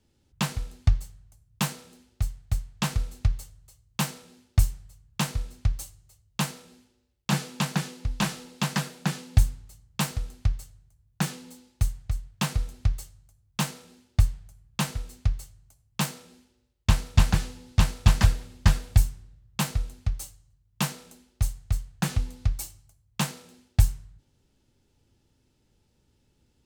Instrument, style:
drum kit, funk